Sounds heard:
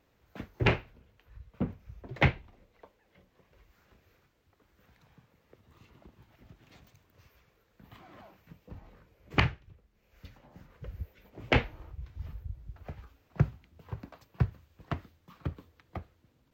footsteps, wardrobe drawer open close